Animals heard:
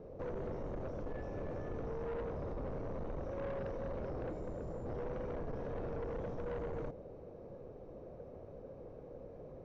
Black-billed Thrush, Great Antshrike, Little Tinamou, Undulated Tinamou, White-winged Becard